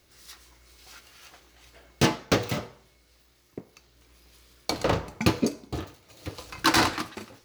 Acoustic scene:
kitchen